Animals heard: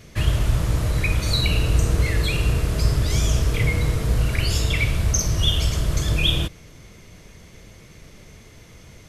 Gray Catbird